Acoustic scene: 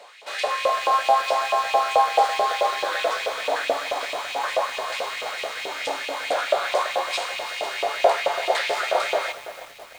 subway station